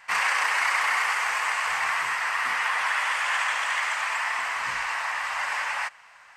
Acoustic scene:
street